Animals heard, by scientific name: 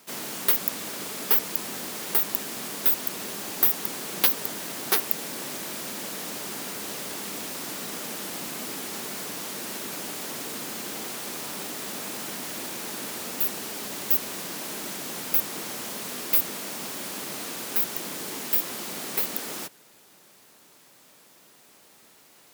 Isophya pyrenaea